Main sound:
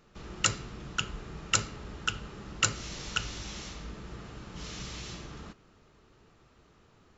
valve